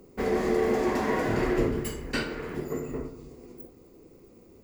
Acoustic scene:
elevator